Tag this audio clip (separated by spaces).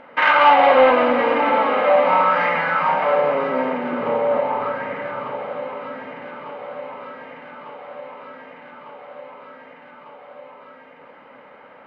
Ambient Drone Fx Guitar